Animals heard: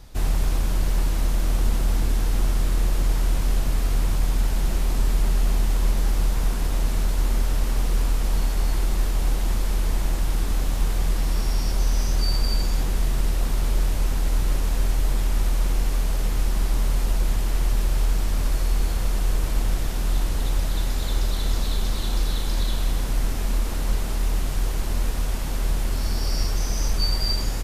Black-throated Green Warbler, Ovenbird